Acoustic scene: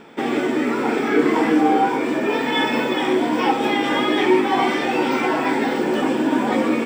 park